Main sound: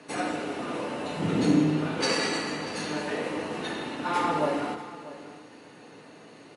speech